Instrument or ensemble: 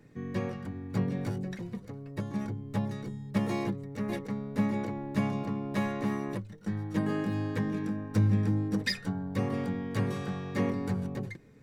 acoustic guitar